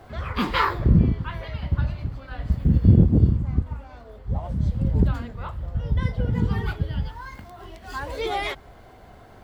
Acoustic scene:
park